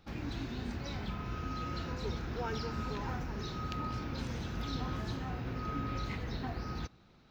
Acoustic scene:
park